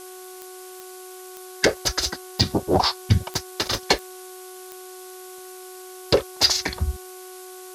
3 of 3 insectoid talking sounds I did on my phone after watching a half decent sci-fi anime with insectoids in it but didn't have a good enough talking sequence imho. •√π¶∆°¥